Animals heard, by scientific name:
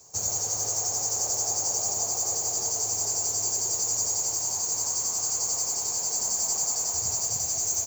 Lyristes plebejus